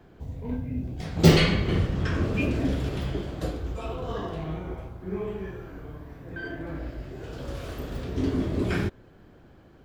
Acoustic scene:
elevator